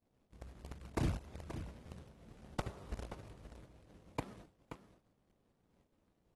Sonido de fruta golpeando
golpe, golpes, fruta